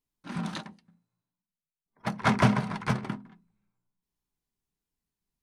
Bucket of Junk Shake
Shaking a plastic 5-gallon bucket of junk. Recorded in treated room with Shure SM78.
clattering, crash, rattling, shake